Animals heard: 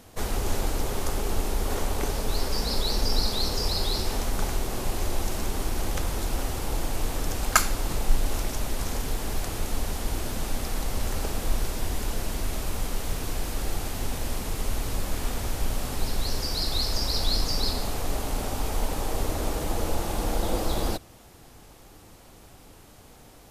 Common Yellowthroat, Ovenbird